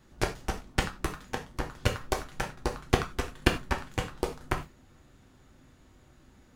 Steps on grass.
ground, foley, steps